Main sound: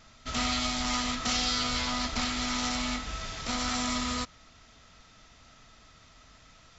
slide rail